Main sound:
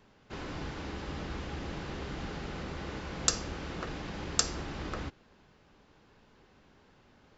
valve